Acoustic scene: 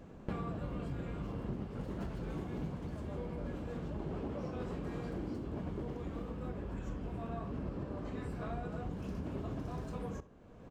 subway